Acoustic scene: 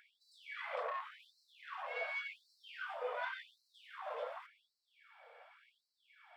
park